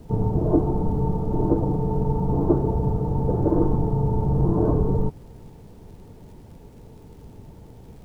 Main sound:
slide rail